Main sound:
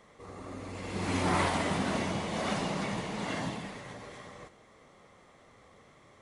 train